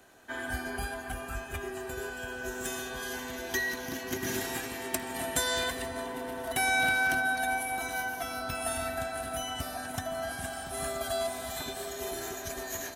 jam with my zither